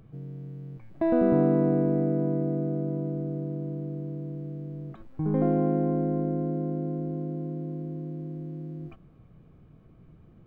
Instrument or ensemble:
electric guitar